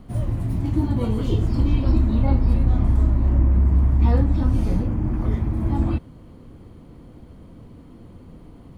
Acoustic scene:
bus